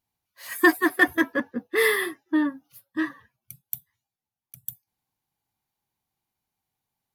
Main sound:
laughter